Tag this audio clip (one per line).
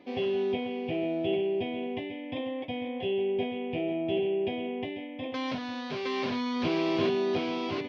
guitar
amplifier
gated
effect
amp
electric-guitar
gate